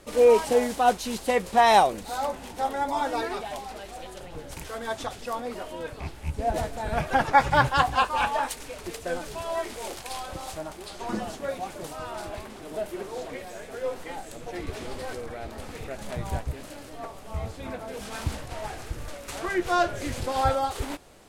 Flower Market Columbia Road
An ambient recording of Columbia Road Flower Market in London made on May 8th 2016 using a Tascam DR 40.
cockney, ambience